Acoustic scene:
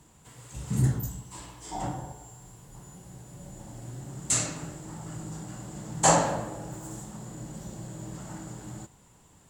elevator